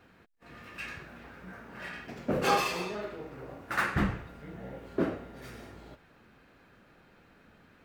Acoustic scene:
cafe